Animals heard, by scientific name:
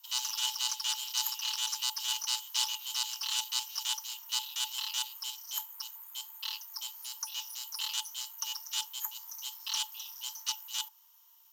Dendropsophus minutus, Pithecopus azureus, Scinax fuscovarius